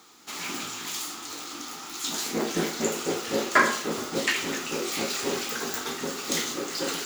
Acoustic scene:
restroom